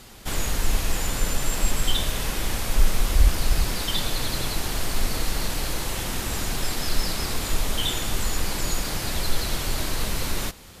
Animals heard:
Golden-crowned Kinglet, Western Tanager, Yellow-rumped Warbler